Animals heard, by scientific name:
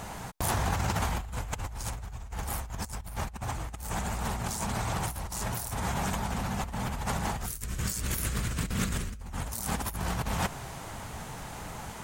Chorthippus brunneus